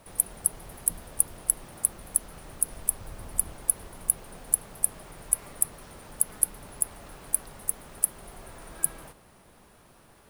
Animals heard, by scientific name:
Decticus albifrons